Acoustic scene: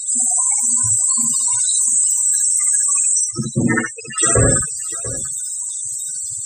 kitchen